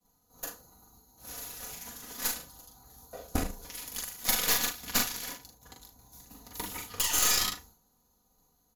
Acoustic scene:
kitchen